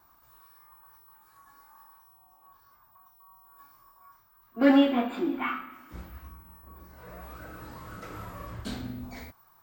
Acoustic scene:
elevator